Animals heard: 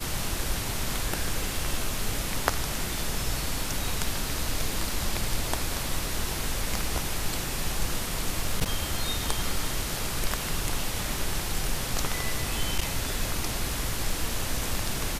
Hermit Thrush